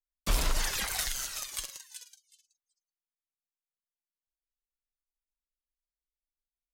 Laser gun Cannon shot
Quick laser gun sound effect that I made through Pro tools 10.